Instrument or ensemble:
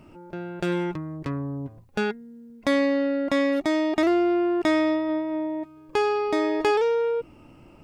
acoustic guitar